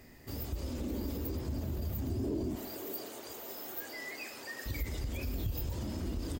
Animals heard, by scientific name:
Cicadetta cantilatrix